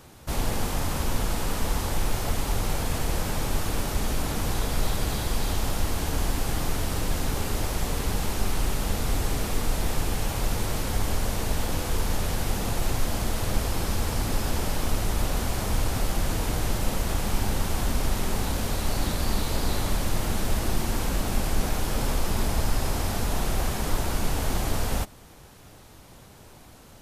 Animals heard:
Dark-eyed Junco, Ovenbird